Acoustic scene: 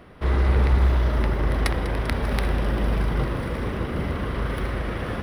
residential area